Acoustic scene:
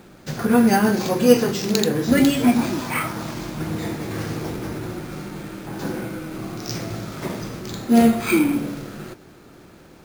elevator